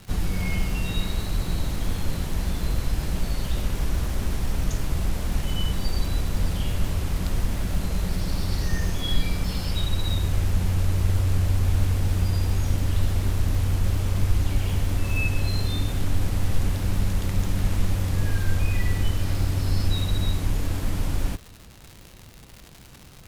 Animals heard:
Black-throated Blue Warbler, Black-throated Green Warbler, Hermit Thrush, Winter Wren